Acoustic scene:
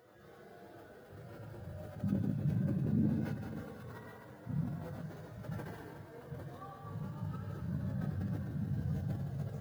residential area